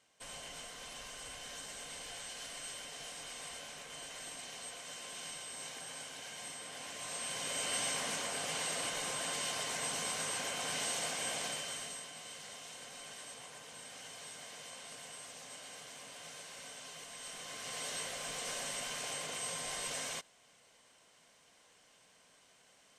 Bell Jet Ranger Landing at Bankstown Airport